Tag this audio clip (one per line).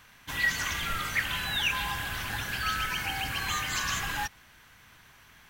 magpie-warble
raven
magpie
atmos
insects
australian
atmosphere
crow
dawn-chorus
nature
dawn
Australia
frogs
birds
field-recording
bird